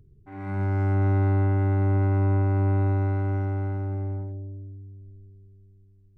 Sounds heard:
bowed string instrument, musical instrument, music